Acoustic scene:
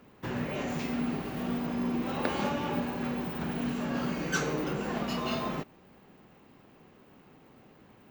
cafe